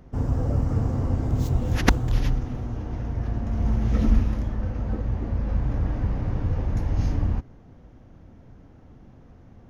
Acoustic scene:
bus